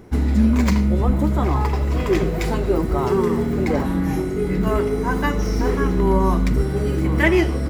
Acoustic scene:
crowded indoor